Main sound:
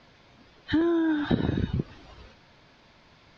sigh